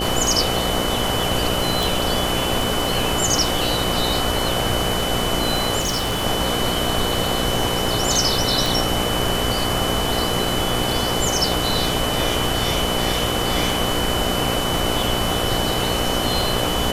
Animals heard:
Dusky Flycatcher, MacGillivray's Warbler, Mountain Chickadee, Steller's Jay, Western Tanager